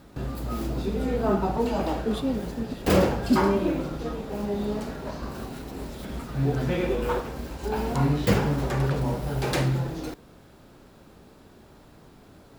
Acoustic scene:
restaurant